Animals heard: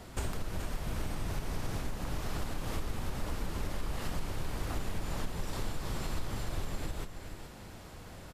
Blackburnian Warbler, Golden-crowned Kinglet